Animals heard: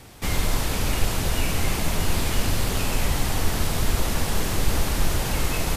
American Robin